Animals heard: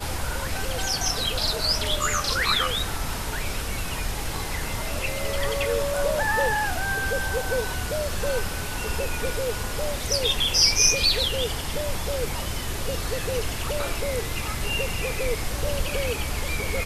Blue-naped Mousebird, Brimstone Canary, Red-eyed Dove